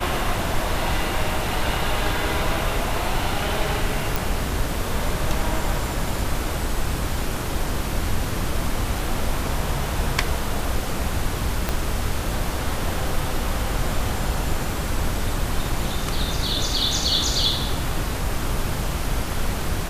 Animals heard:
Golden-crowned Kinglet, Ovenbird